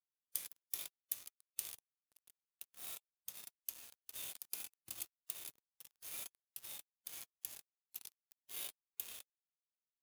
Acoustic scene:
kitchen